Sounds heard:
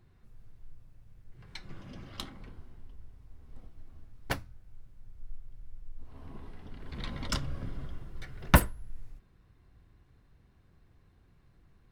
drawer open or close, domestic sounds and home sounds